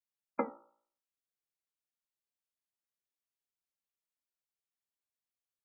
Stone On Water 02
water, Waves, Nature, Rock